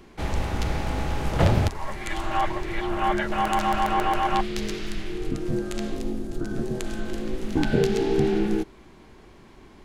The fear of trains, a very active drone.
ambient, drone, eerie, evolving, experimental, pad, soundscape, space